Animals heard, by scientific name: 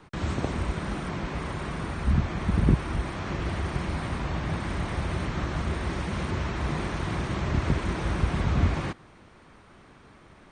Telmapsalta hackeri